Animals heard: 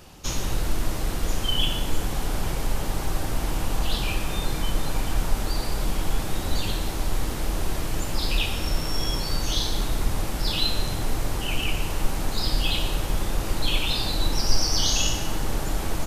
Black-throated Blue Warbler, Black-throated Green Warbler, Eastern Wood pewee, Hermit Thrush, Red-eyed Vireo